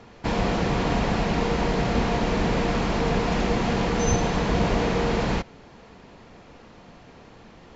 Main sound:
fan